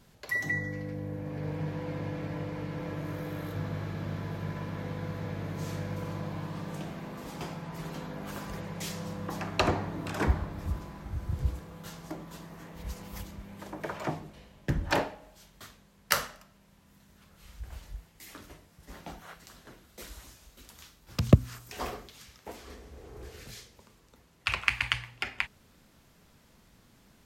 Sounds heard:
door open close, footsteps, keyboard typing, light switch, microwave